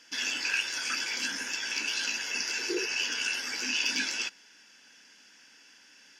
Selfmade record sounds @ Home and edit with WaveLab6